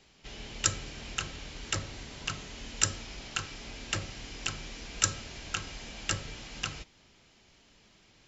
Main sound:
valve